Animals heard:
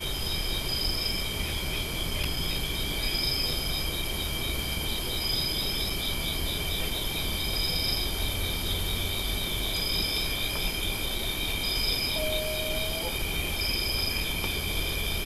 unidentified bird